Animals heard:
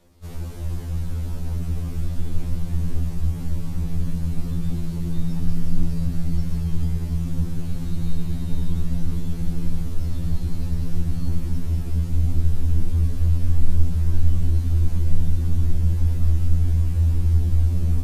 Hermit Thrush, Winter Wren